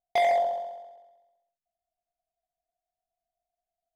Short modulated oscillations. A computer alerted to unknown operations.Created with a simple Nord Modular patch.
beep, bleep, blip, digital, effect, fm, modular, modulation, nord, robot, sound-design, synth, synthesis